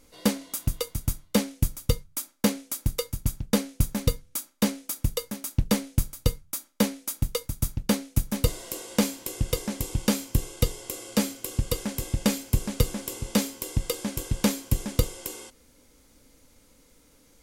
Acustic Drums simulator from Electronic drums recorded with software hydrogen.
Bateria eletronica gravada com software hydrogen
bateria, eletronic, eletronica, loop, Acustic, drums, drum-loop